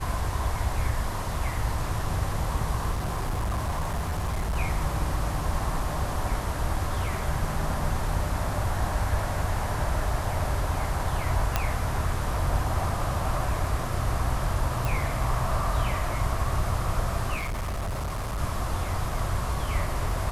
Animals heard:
Northern Cardinal, Veery